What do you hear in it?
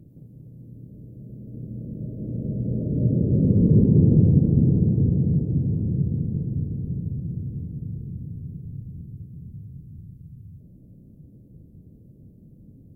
Slow Flyby Landing
Sound of a large object moving by or landing slowly, such as a spaceship.